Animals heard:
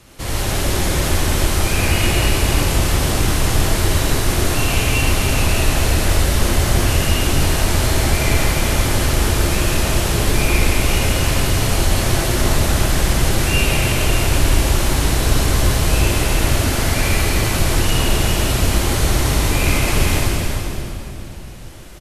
Great Crested Flycatcher